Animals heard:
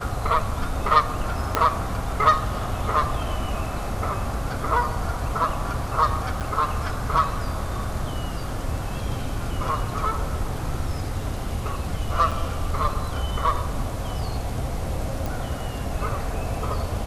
Canada Goose